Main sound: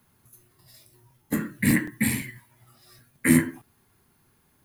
throat clearing